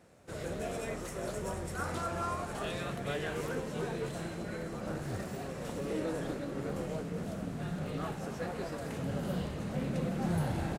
Fleamarket at Feria St (known also as 'El Jueves') in Seville, voices speaking in Spanish. Recorded during the filming of the documentary 'El caracol y el laberinto' (The Snail and the labyrinth) by Minimal Films. Shure WL183 into Olympus LS10 recorder.